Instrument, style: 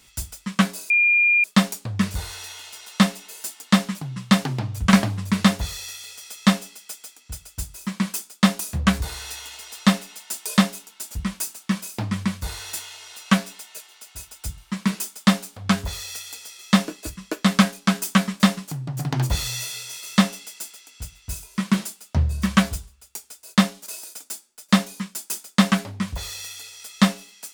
drum kit, rock